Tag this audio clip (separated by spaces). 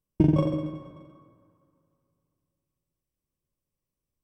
Effects Design Interface Sound GUI Game Beep SFX Menu